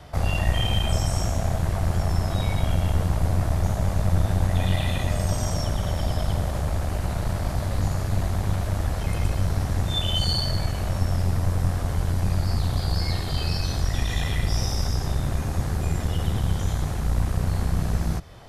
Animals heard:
American Goldfinch, Common Yellowthroat, Wood Thrush, unidentified bird